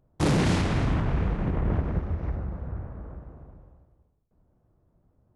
Grenade Fire Eplosion 05
Synthetic Sound Design, Created for an FPS shooter.
Credits: Sabian Hibbs Sound Designer
:Grenade Launcher FPS:
Action, effects, fire, Firearm, FX, Grenade, Gun, gunshot, Launcher, SFX